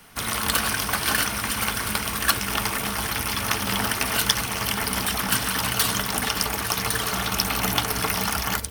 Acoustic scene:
kitchen